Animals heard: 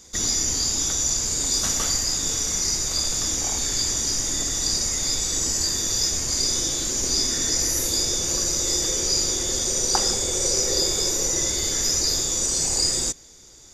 unidentified bird